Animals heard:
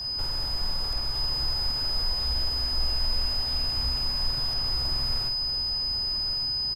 Red-eyed Vireo, Tufted Titmouse